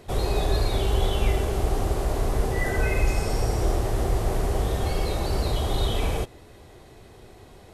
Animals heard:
Veery, Wood Thrush